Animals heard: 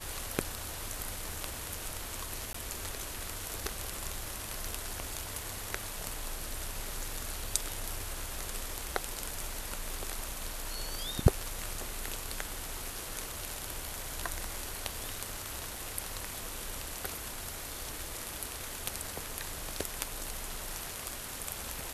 Hawaii Amakihi